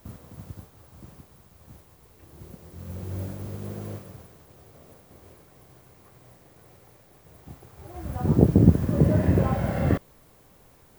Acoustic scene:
residential area